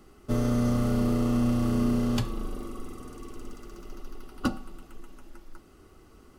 Garbage disposal being turned on then turned off.